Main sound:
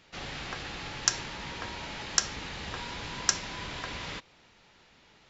valve